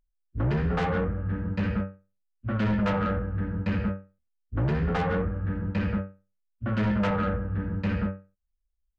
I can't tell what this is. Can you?
Pitching industrial bass loop (115bpm)
Loop made by putting a resonator with pitch automation and lots of other processing on the chopped up sound of dropping a pencil in a grand piano